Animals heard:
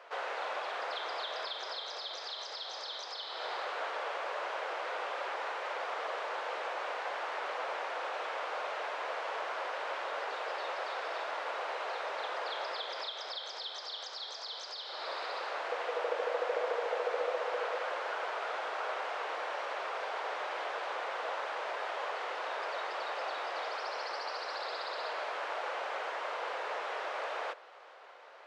Ovenbird, Pileated Woodpecker, Pine Warbler